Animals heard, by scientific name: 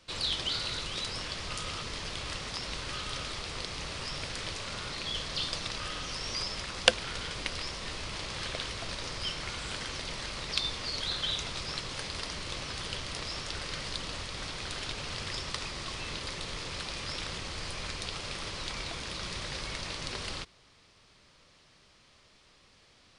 Scinax perereca